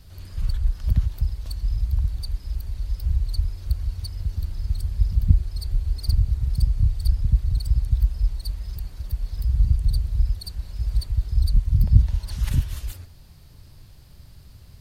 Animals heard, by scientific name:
Gryllus pennsylvanicus